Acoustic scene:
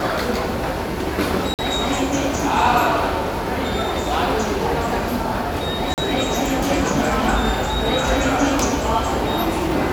subway station